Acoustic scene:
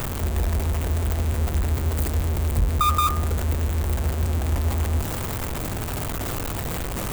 car